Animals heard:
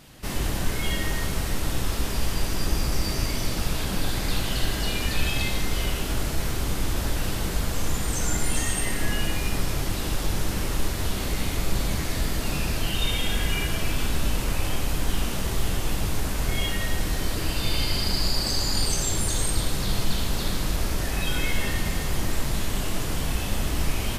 Blackburnian Warbler, Ovenbird, Pine Warbler, Scarlet Tanager, Wood Thrush, Yellow-rumped Warbler